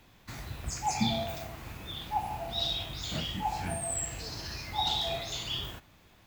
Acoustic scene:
park